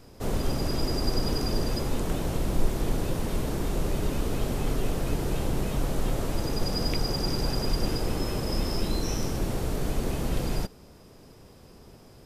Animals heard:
Black-throated Green Warbler, Dark-eyed Junco, Red-breasted Nuthatch